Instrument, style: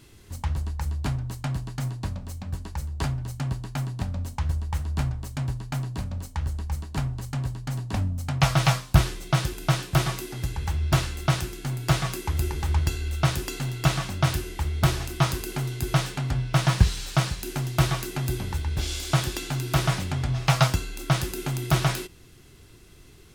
drum kit, latin